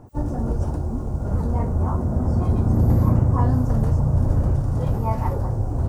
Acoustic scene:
bus